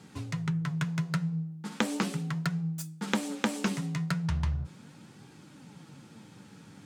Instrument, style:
drum kit, neworleans